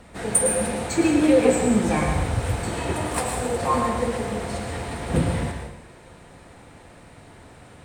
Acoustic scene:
subway